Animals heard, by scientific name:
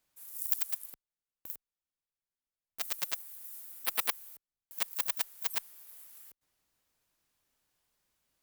Tessellana tessellata